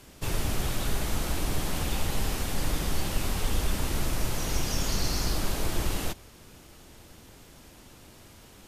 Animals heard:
Chestnut-sided Warbler, Red-eyed Vireo